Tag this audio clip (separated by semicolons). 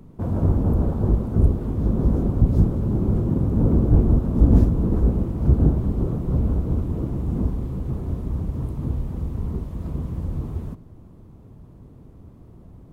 west-coast; north-america; ambient; storm